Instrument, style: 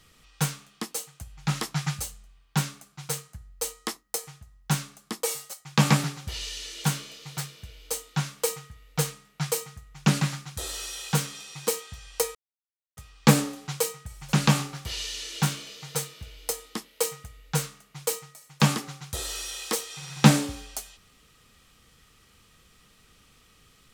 drum kit, funk